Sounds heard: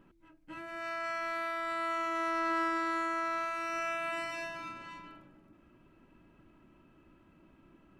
bowed string instrument, musical instrument, music